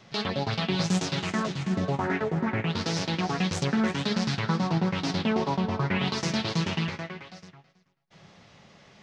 Psy Trance Loop - 138 Bpm 000
PsyTrance Loop psy goatrance goa